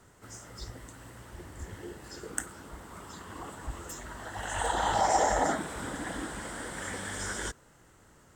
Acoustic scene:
street